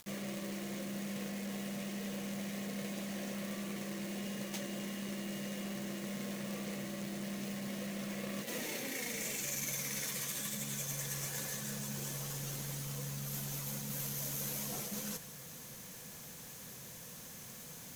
Fan Sound
A fan in a bathroom dont know what you could use this for
fan, just